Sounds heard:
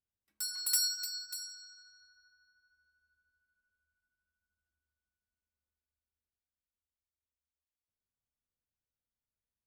bell, doorbell, door, domestic sounds and home sounds, alarm